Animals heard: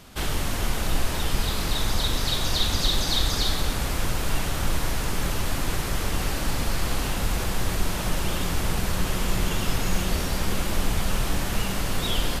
Brown Creeper, Ovenbird, Red-eyed Vireo, Scarlet Tanager